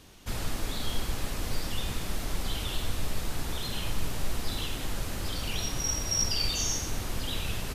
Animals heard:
Black-throated Green Warbler, Red-eyed Vireo